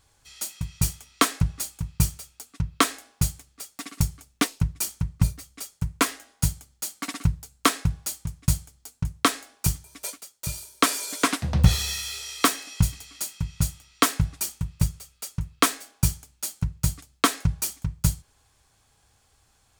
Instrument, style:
drum kit, hiphop